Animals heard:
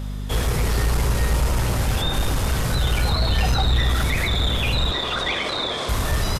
Sulphur-breasted Bushshrike, White-browed Robin-Chat